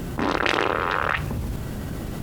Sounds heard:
fart